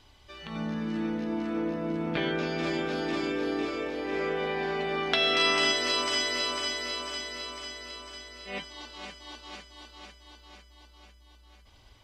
Parallel Harmonics 1
Guitar harmonics played on a Stratocaster with noiseless pickups and a DigiTech Pro Artist processor. Encoded in Cakewalk ProAudio9. Recorded 11/7/11:30PM EST. ZZZZzzzz.
harmonics, guitar